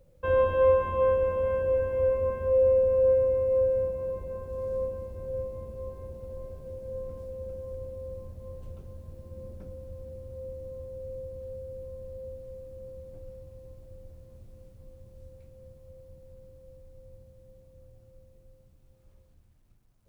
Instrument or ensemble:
grand piano